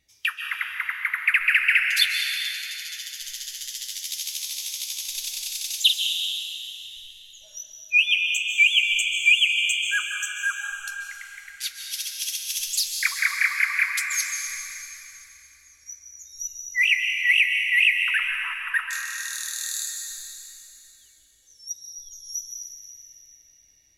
Content warning
A very clear and pure sound of the nightingale song in the forest. Recorded at night in the North-West Russia.
field-recording, bird, nature, spring